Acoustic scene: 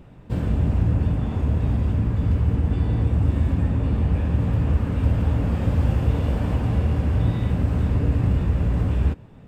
bus